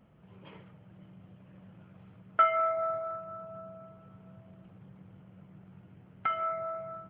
China bowl 12.25.2011
China bowl sample, me thumping the side with my finger. recorded on cell phone.
bowl, china, field-recording